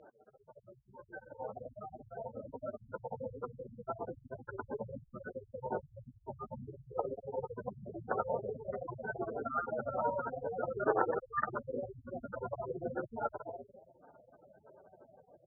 Berlin Metro (Underground) Mechanical Stairs 2008